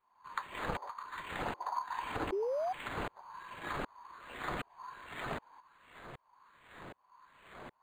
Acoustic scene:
kitchen